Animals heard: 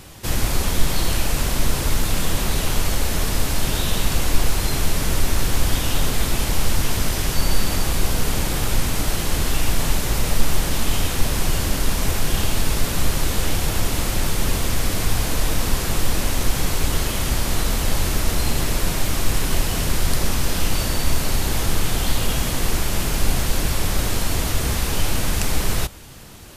Black-throated Green Warbler, Red-eyed Vireo